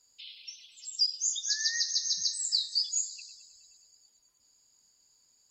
A mono field recording of a finch and some other bird (I don't know what kind). There are also some other finches singing in the background.
field-recording, finch